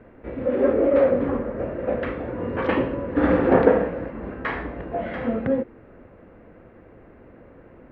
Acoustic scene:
cafe